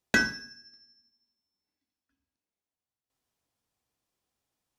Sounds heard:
tools